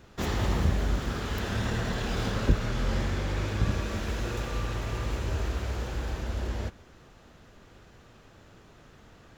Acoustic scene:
street